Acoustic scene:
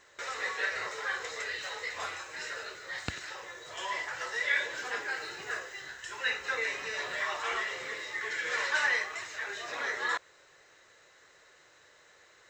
crowded indoor